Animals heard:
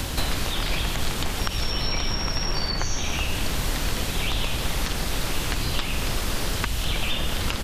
Black-throated Green Warbler, Eastern Wood pewee, Red-eyed Vireo